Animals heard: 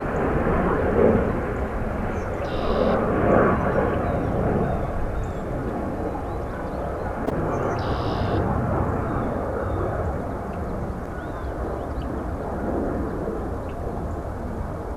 American Goldfinch, Blue Jay, Northern Cardinal, Pileated Woodpecker, Red-winged Blackbird